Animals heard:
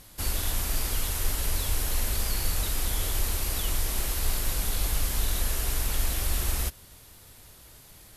Eurasian Skylark